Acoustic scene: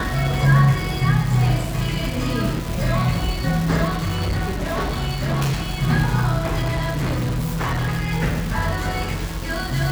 cafe